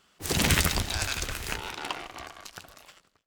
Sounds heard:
crumpling and crinkling